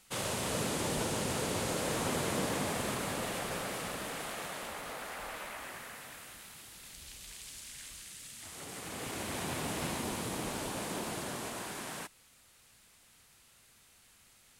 Beach, Pebble
Waves (moderate) against pebble beach.
Stereo XY-coincident pair @44k1Hz recording.